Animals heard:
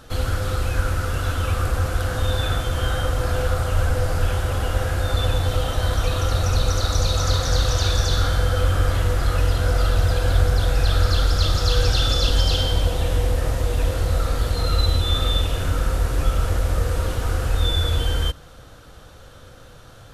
American Crow, Black-capped Chickadee, Ovenbird, Red-eyed Vireo